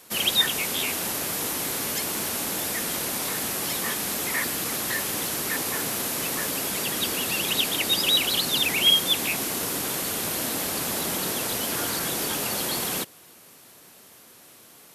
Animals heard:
Erckel's Francolin, Hawaii Amakihi, House Finch